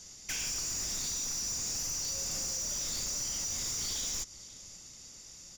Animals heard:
Buff-breasted Wren, Ruddy Quail-Dove